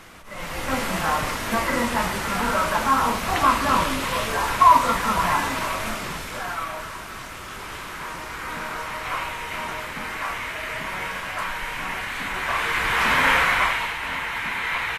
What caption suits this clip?
tv car 280510
28.05.2010: about 23.30. Górna Wilda street in the city of Poznan. The sound of TV adverts that were audible by the open window on the first floor of the tenement. The sound is deafen by passing by car (cobbled street).
more on: